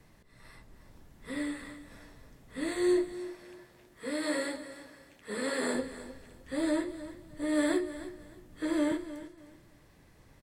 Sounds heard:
breathing, respiratory sounds